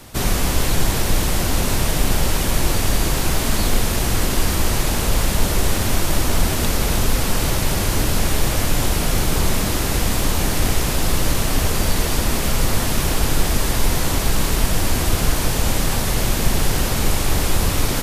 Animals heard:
Black-throated Green Warbler